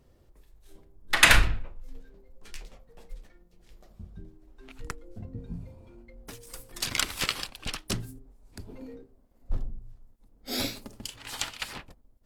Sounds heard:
door open close, footsteps, phone ringing